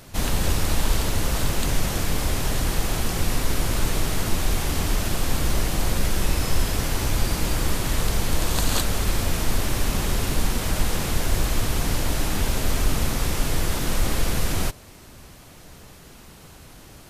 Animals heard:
Black-throated Green Warbler